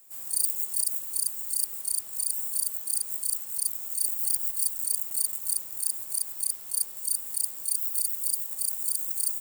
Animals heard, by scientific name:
Gryllus campestris